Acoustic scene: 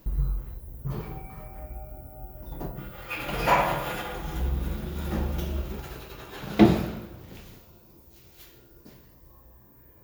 elevator